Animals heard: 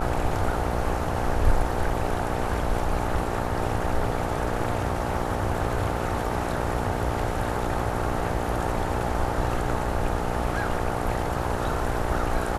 American Crow